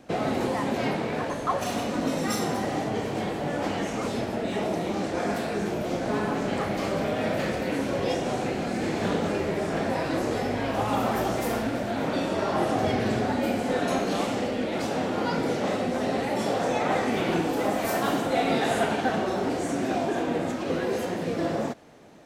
140812 Vienna CafeZentral R
4ch surround recording of the interior of the Café Zentral in Vienna/Austria. It is breakfast time, and visitors of all nations are seated in this famous establishment for coffee, pastry etc, talking and clattering loudly, filling the warm and rich acoustic space with life.
Recording conducted with a Zoom H2.
These are the REAR channels, mics set to 120° dispersion.
ambience, Austria, busy, caf, cafe, city, clatter, crowd, eating, field-recording, food, hall, interior, people, restaurant, surround, talking, urban, Vienna, Wien